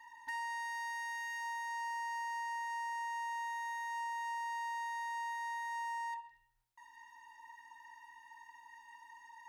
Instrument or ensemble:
tenor saxophone